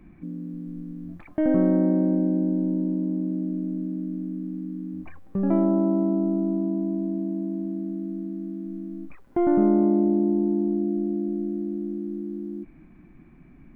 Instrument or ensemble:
electric guitar